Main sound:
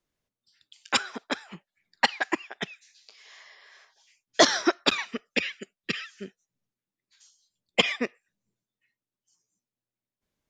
cough